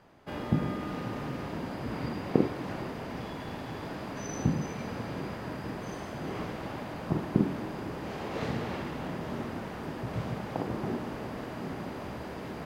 20061002.distant.battle
fireworks recorded from a large distance and church bells striking 12. Sennheiser ME66 + AKG CK94 decoded to Mid-side stereo / fuegos artificiales grabados desde muy lejos y campanas dando las 12
city, bells, fireworks, field-recording